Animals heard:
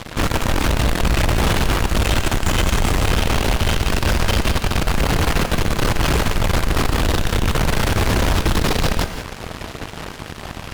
Black-and-white Warbler, Black-throated Blue Warbler, Dark-eyed Junco, Red-breasted Nuthatch, Red-eyed Vireo